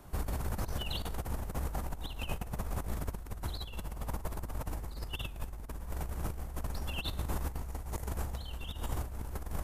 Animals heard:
Red-eyed Vireo